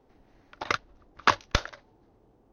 I created this by opening and closing the blot on an Airsoft gun